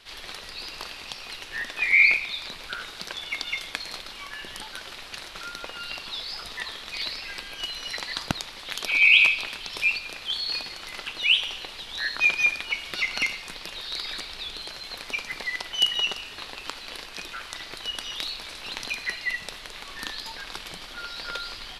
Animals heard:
Iiwi, Omao